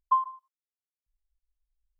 Beep 03 Single
a user interface sound for a game